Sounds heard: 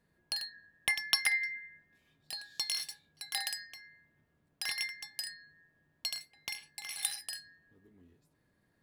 chink and clink, glass